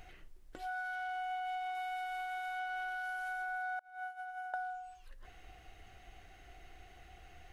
overall quality of single note - flute - F#5
Part of the Good-sounds dataset of monophonic instrumental sounds.
instrument::flute
note::Fsharp
octave::5
midi note::66
good-sounds-id::118
dynamic_level::p
Fsharp5, flute, good-sounds, multisample, neumann-U87, single-note